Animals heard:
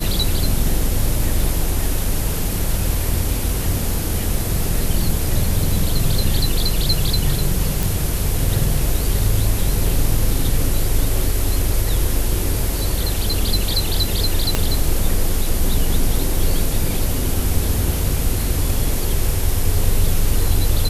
Hawaii Amakihi